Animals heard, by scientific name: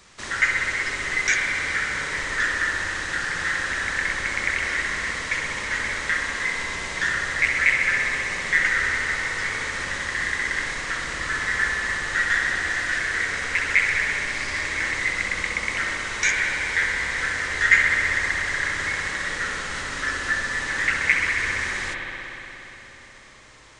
Boana bischoffi